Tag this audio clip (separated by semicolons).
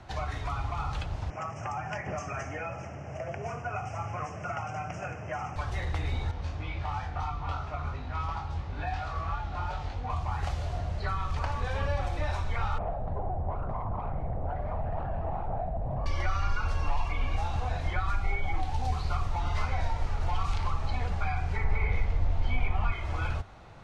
radio; contruction